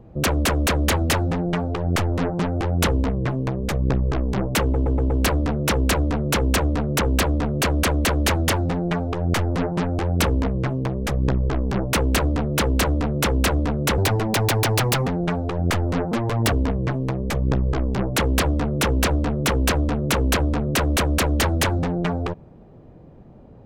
rhythmic bass loop
Synth bass loop I created through my music production software.
bass-loop, electronic, electronic-bass, synthesizer-bass